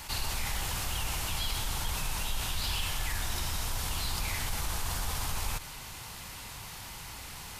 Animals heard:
American Robin, Veery